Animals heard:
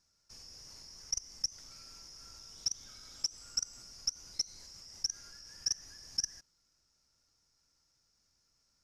Black-capped Becard, Dusky-capped Greenlet, Hauxwell's Thrush, Purple-throated Fruitcrow, Thrush-like Wren, White-throated Toucan, Wing-barred Piprites